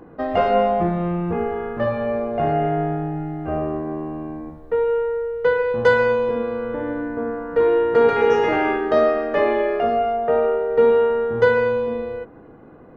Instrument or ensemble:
solo piano